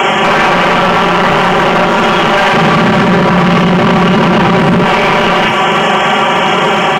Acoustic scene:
subway station